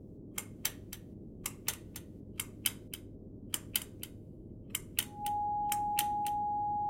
String-pull-lightswitch-severaltakes
A stereo recording of a string/cord-pull lightswitch being switched on and off several times
button, click, cord-switch, light-switch, press, short, stereo, string-pull, switch